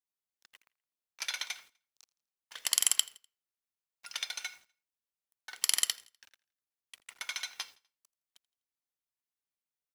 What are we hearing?
Chain pulley 750kg - Pulled up and down 4
Chain pulley pulled up and released four times.
80bpm, metalwork, field-recording, 4bar, chain, chain-pulley, tools